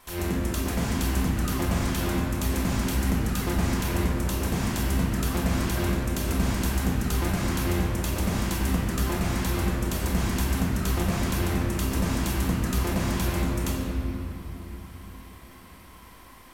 This is a little electronic loop I made on Reason 4 and Sample "Walkerbelm essentials"
128-bpm, electro, hard, loop, melody, pattern, weird